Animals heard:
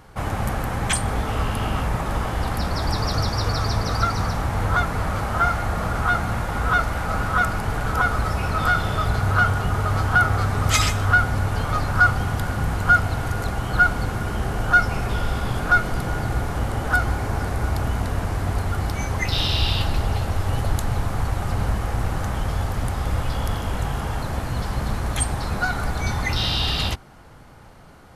American Goldfinch, Canada Goose, Common Grackle, Red-winged Blackbird, Swamp Sparrow